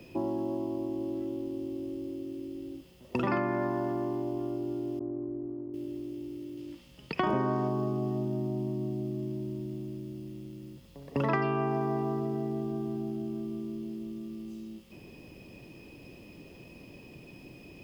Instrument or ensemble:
electric guitar